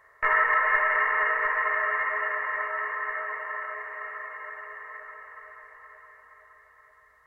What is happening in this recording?
ice cave
A single percussive hit with reverb resembling an icy cavern.
cave, cold, hit, ice, reverb, single